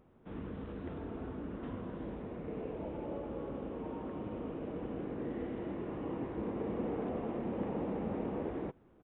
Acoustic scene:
subway station